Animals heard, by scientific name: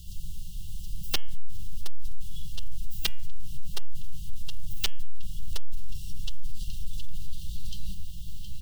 Poecilimon elegans